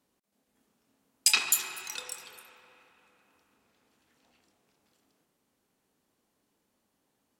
Dropped, crushed egg shells. Processed with a little reverb and delay. Very low levels!
crackle, crunch, crush, drop, eggshell, ice, splinter